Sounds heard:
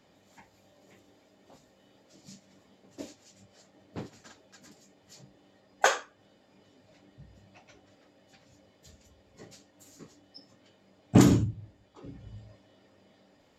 door open close, footsteps, light switch